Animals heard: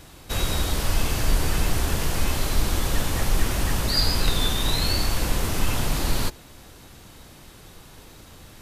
Chipping Sparrow, Eastern Wood pewee, Red-breasted Nuthatch, White-throated Sparrow